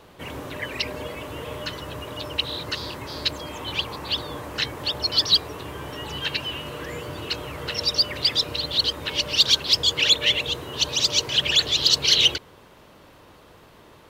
fog swallow08mar2005
violet-green-swallow, tachycineta-thalassina